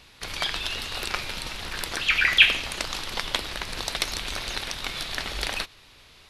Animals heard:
Omao